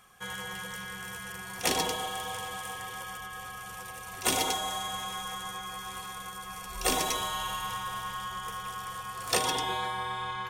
wall clock chiming and ticking
a ticking wall clock chimes 9 times, 10 times and 11 times. including the ticking noise. the clock is old, so maybe the bell isn't that perfect, than newer ones.
bell, clock, tick